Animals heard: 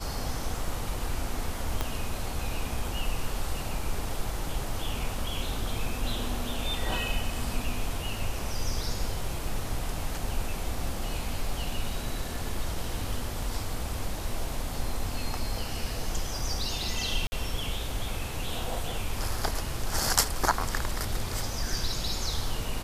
American Robin, Black-throated Blue Warbler, Chestnut-sided Warbler, Eastern Wood pewee, Scarlet Tanager, Wood Thrush